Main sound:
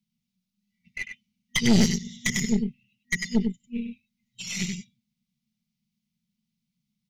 cough